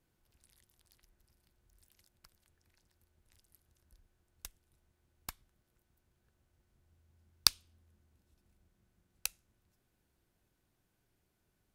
wet slapping
Made some chicken alfredo and as I was slapping the noodles with the wooden spoon it sounded great! Works for some gross effects or if someone gets slapped you can supplement your slapping noise with some moisture for some comedic value ;)
I believe sound clips should be openly shared, but I am always interested in seeing how people use them ;)